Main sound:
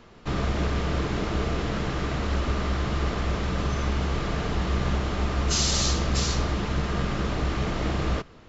fan